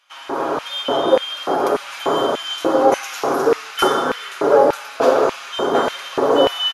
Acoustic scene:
subway station